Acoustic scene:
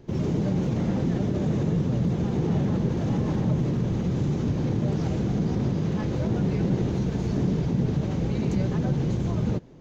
subway